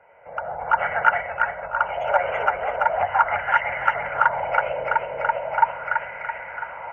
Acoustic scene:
car